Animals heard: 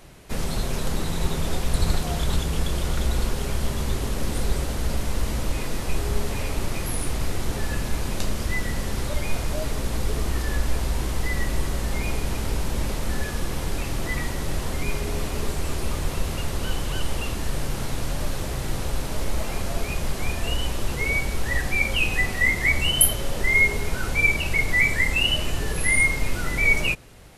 Yellow-backed Oriole